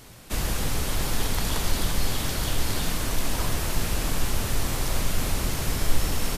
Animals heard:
Black-throated Green Warbler, Ovenbird